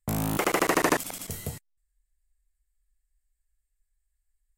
first experiment with LiveCut beta 0.8the new "Live BreakBeat Cutting tool"from mdsp @ Smartelectronix.. 4 bar jazz break treated with the warp mode(pt 1 of 2)
glitch, breakbeat